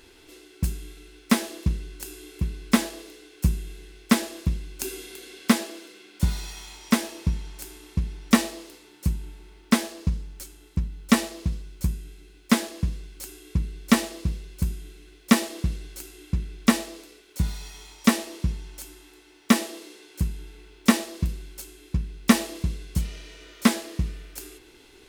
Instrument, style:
drum kit, rock